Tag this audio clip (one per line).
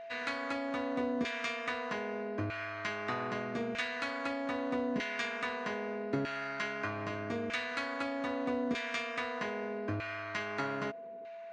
Records
acoustic-piano
Piano
Keys
melody